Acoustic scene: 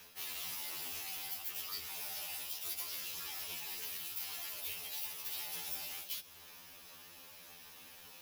kitchen